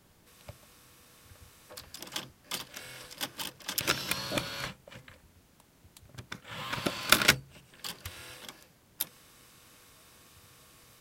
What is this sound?
The cassette deck functioning inside a VW polo.
Recorded with a Shure MV88